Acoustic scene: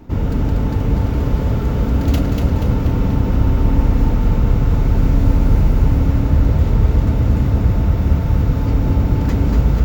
bus